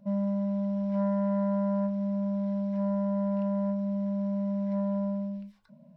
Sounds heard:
wind instrument and woodwind instrument, musical instrument, music